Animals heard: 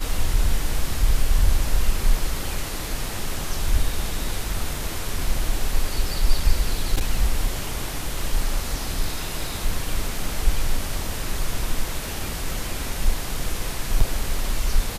Mountain Chickadee, Yellow-rumped Warbler